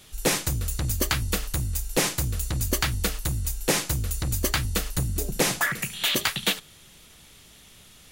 Hard aggressive drum-n-bass style beat. Has a fill in the fourth bar.
140bpm, beat, break, breakbeat, distorted, drum, hard, loop, synth